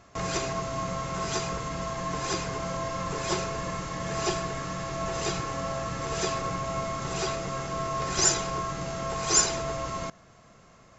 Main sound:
slide rail